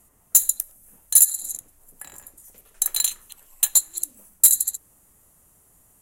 dropping lids 1
dropping lids on a table.
drop, lids, plastic